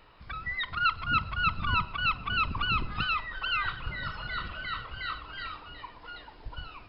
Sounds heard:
gull and seagull, wind, bird, wild animals, animal